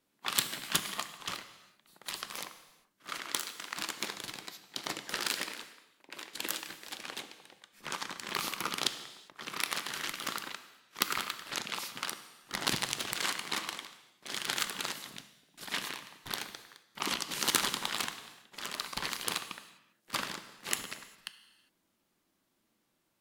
Newspaper / Paper Bag MAnipulation
Hand manipulation, thick paper bag.